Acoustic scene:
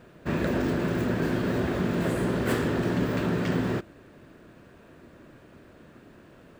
subway station